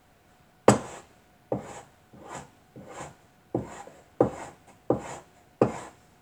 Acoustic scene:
kitchen